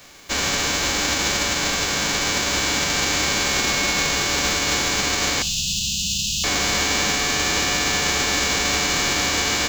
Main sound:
pump